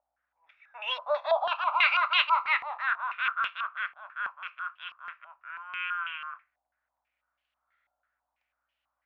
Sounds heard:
laughter, human voice